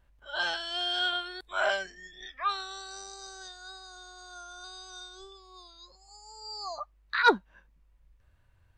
I was making a short film and needed a specific sound effect, so I recorded myself trying to push something that's too heavy. It also can be used for someone who's trying to open something shut tight. I also added a scream because the character on my short fell after trying to pull, so you can use that too if you want :)
force, grunt, grunts, pull, pulled, pulling, push, pushing, struggle, struggling